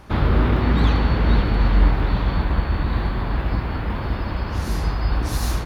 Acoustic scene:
residential area